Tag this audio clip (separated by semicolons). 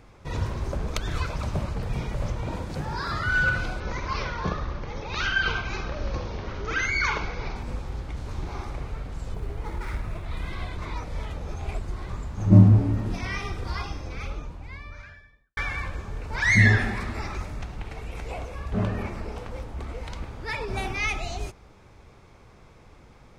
scream; Bergen; screaming; Norwegian; Elemtentary; School; Norway; bell; shouting; play; kindergarten; school-yard